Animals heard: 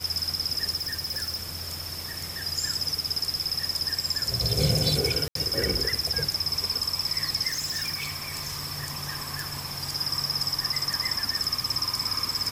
Fork-tailed Drongo, Red-chested Cuckoo